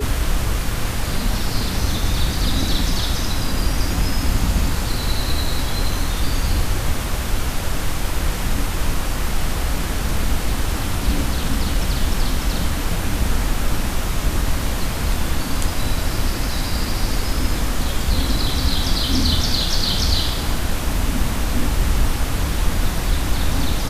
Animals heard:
Ovenbird, Winter Wren